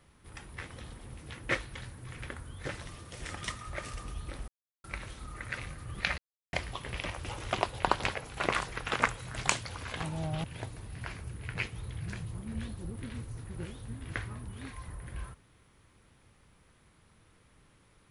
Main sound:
siren